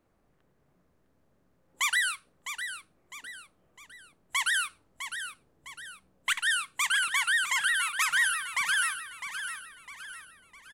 squeak-toy-squeeze full02
A rubber squeaky toy being squeezed. Recorded with a Zoom H4n portable recorder.